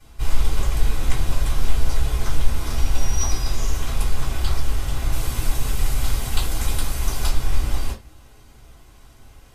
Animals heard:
Black-throated Green Warbler